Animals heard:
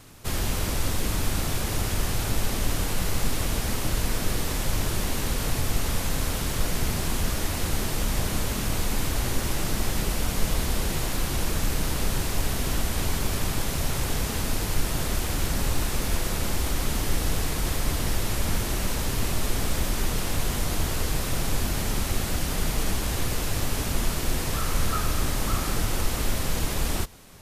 American Crow